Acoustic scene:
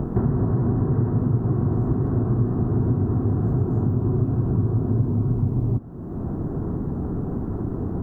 car